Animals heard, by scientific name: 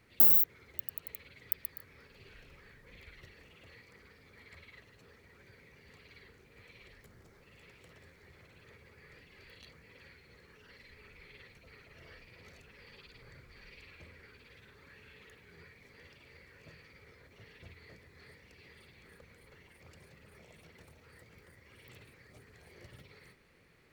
Isophya rhodopensis